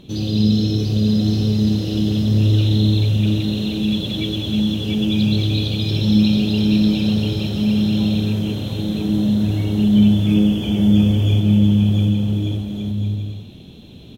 20070722.pinar 1015am
part of the '20070722.pine-woodland' pack that shows the changing nature of sound during a not-so-hot summer morning in Aznalcazar Nature Reserve, S Spain, with trailing numbers in the filename indicating the hour of recording. Many close bird calls (warblers, jays, bee-eaters, Black Kite), a passing airplane, flies and wasps. By 5:11 cicadas begin to warm up... Most bird screeching comes from Blue Jay youngsters, they are noisy indeed
ambiance, birds, donana, environmental-sounds-research, field-recording, forest, insects, nature, south-spain, summer, time-of-day